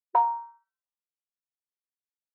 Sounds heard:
snare drum, drum, percussion, musical instrument, music